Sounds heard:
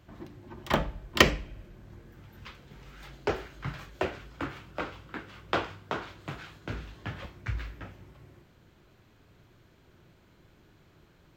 door open close, footsteps